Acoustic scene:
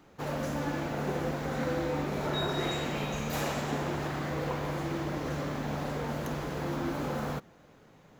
subway station